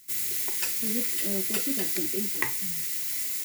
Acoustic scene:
restaurant